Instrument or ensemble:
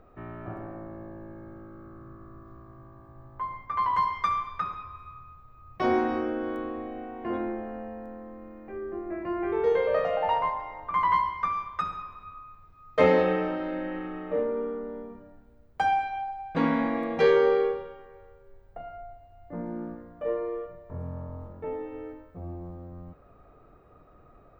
solo piano